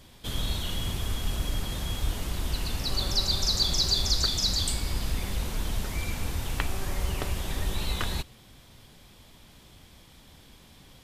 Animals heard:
Ovenbird, Rose-breasted Grosbeak, Veery, White-throated Sparrow